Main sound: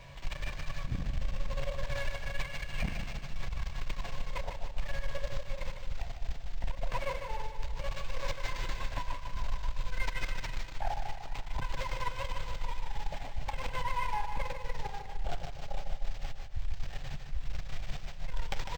mosquito